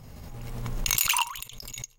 sh ice cube drop into glass 2
Dropping a couple of ice cubes into a cocktail glass with liquid in it. Schoeps CMC641 microphone, Sound Devices 442 mixer, Edirol R4-Pro recorder.
drop, glass, ice-cubes